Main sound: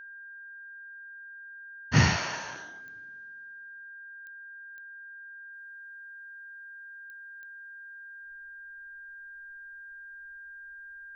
sigh